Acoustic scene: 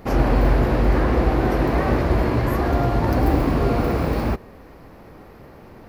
street